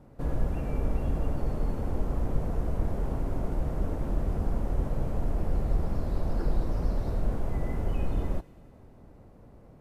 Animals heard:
Common Yellowthroat, Hermit Thrush, Red-winged Blackbird